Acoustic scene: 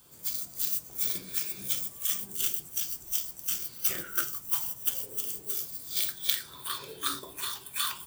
restroom